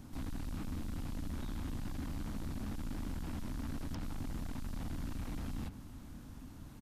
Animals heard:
Hermit Thrush